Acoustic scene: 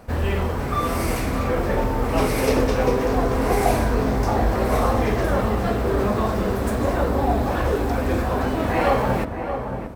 cafe